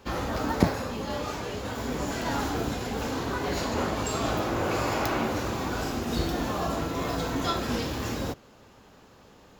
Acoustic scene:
restaurant